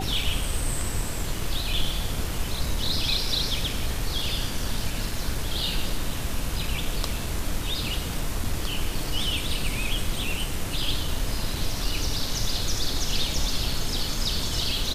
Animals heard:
Eastern Chipmunk, Mourning Warbler, Ovenbird, Red-eyed Vireo, Scarlet Tanager